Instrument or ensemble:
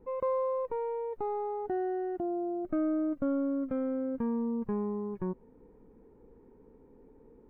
electric guitar